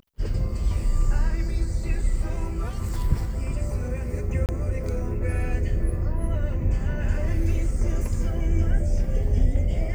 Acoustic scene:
car